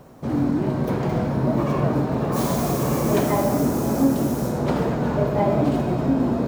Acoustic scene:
subway station